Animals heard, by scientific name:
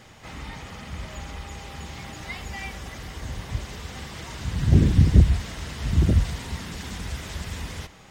Ornebius kanetataki